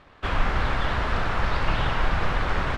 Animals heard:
Red-eyed Vireo